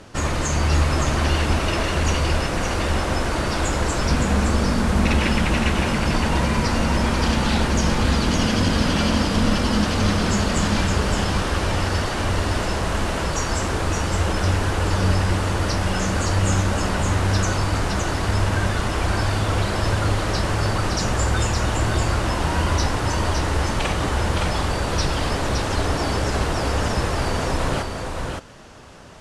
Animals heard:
Hoffmann's Woodpecker, Ringed Kingfisher